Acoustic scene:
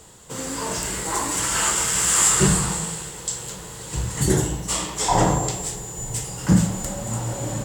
elevator